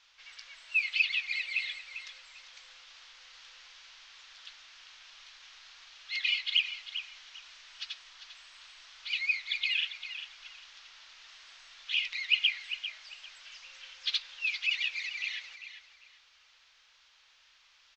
Gallant Bluebirds
Three blue birds in a small tree about 30 ft from my window this morning.
bird, birder, birding, birds, birdsong, blue, Bluebird, bluebirds, field-recording, forest, morning, nature